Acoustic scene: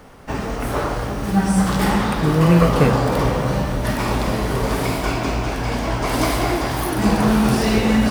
cafe